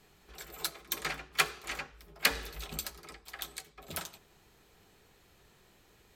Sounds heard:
door open close, keychain